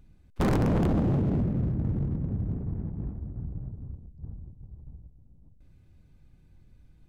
Quite realistic thunder sounds. I've recorded them by blowing into the microphone
Weather, Loud, Lightning, Thunder, Storm, Thunderstorm